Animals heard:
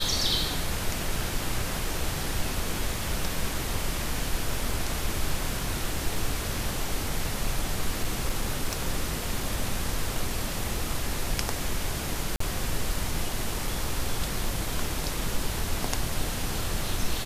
Ovenbird